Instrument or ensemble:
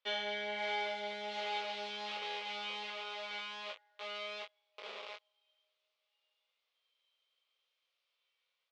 harpsichord